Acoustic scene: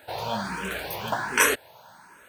restaurant